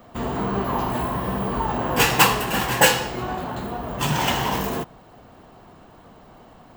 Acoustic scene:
cafe